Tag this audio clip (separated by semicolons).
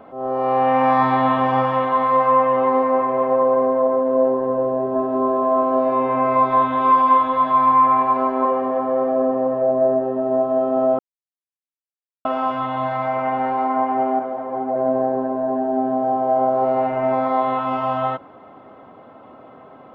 paradise; strymon; atmospheric; pad; symbiotic; analogues; eurorack; modular; analog; waves; minifooger; hybrid; pittsburgh